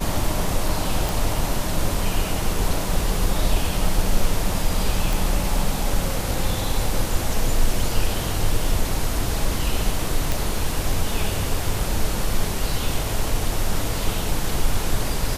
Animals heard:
Blackburnian Warbler, Red-eyed Vireo